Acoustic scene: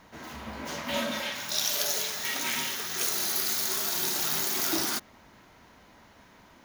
restroom